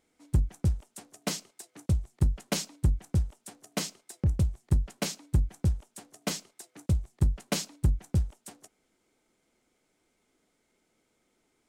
breakbeat hiphop A4 4bar 96bpm
Simple beat recorded from Octatrack, processed with Analog Heat. Four bars, 96 BPM. 4/6
breakbeat, hiphop